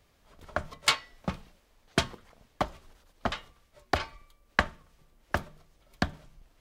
boots on aluminum ladder 02
Boots climbing an aluminum ladder
climbing, aluminum, step, footstep, steps, footsteps, walk, boot, ladder, foot, shoe, foley, metal, boots